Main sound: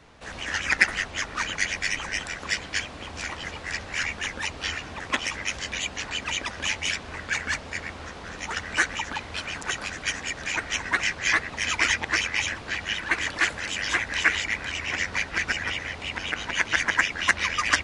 laughter